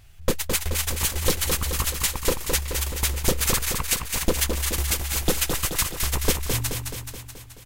A four bar four on the floor electronic drumloop at 120 BPM created with the Aerobic ensemble within Reaktor 5 from Native Instruments. Experimental and broken electro loop. Normalised and mastered using several plugins within Cubase SX.